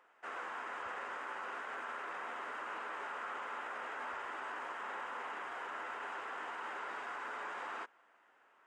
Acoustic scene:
elevator